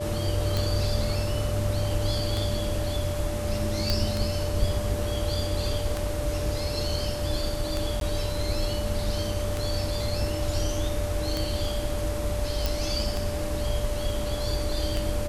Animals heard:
American Goldfinch